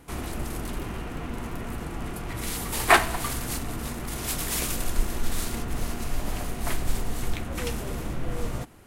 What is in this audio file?
0321 Trash can
Man taking the trash bag from the bin.
20120620
korea, field-recording, seoul, bin